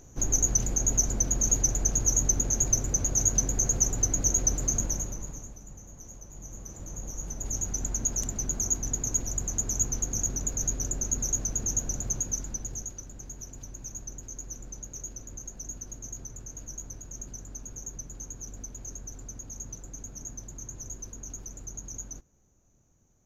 Industrial fan 3
Big industrial fan recorded by Lily Kinner.